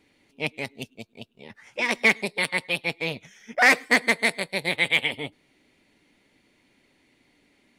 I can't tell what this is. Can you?
Try-hard mischievous laugh.
Voice, Laugh, Wheeze, Happy-Laugh, Creepy-Laugh, Laughing